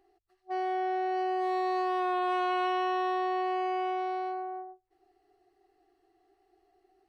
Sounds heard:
wind instrument and woodwind instrument, musical instrument, music